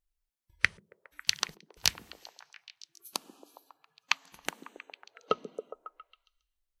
Knuckles Cracking
152, crack, cracking, GARCIA, joints, knuckles, MUS, SAC